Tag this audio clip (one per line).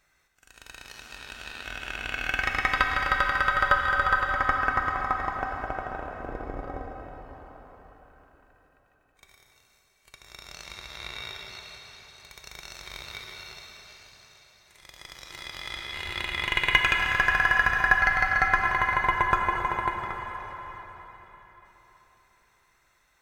weird
Space
Alien
design
digital
fx
Futuristic-Machines
sound
sfx
UFO
Mechanical
Stone
sci-fi
soundeffect
abstract
sound-design
lo-fi
electric
effect
peb
Electronic
Noise
sounddesign
Futuristic
Spacecraft
strange
loop
future
freaky